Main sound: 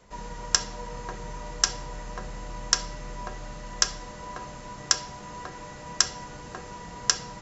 valve